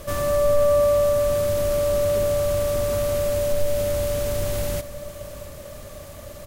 upright choiseul piano multisample recorded using zoom H4n
choiseul, multisample, piano, upright